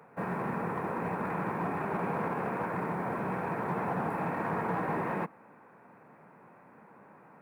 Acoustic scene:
street